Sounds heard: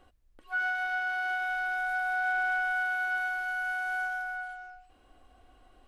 wind instrument and woodwind instrument, musical instrument, music